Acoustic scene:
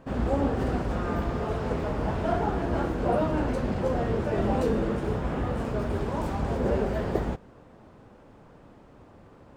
subway station